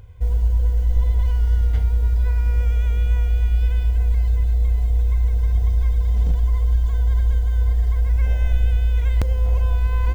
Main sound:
mosquito